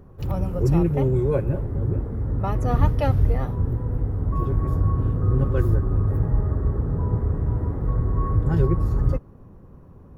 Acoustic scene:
car